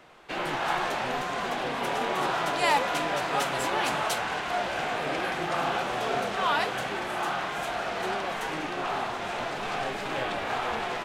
Crowd Ambience
field-recording, ambience, rugby, crowd, football, USA, shouting, Japan